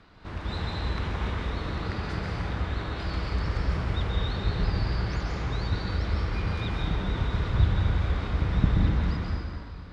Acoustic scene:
park